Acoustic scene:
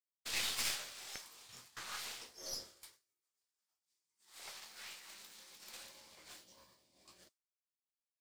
elevator